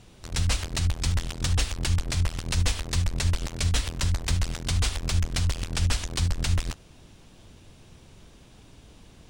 Distorted, broken, analogue loop, monotribe [111 BPM] BUSY
Dug up from an old project.
Korg Monotribe groovebox processed by a Doepfer A-189-1 Bit Modifier, a lowpass- and a highpass-filter.
Recorded using NI Maschine.
11.10.2013
It's always nice to hear what projects you use these sounds for.
broken, groovebox, processed, drum-loop, analogue, driven, electronic, drum, rhythmic, analog, loop